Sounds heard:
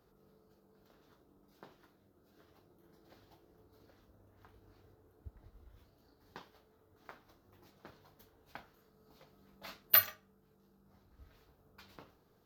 footsteps, keychain